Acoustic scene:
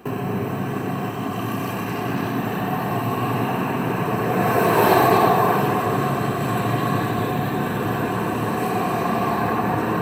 street